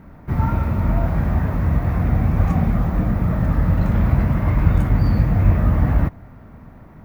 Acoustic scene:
residential area